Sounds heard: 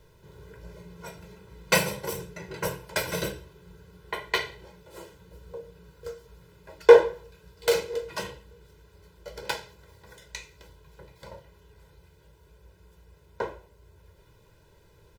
cutlery dishes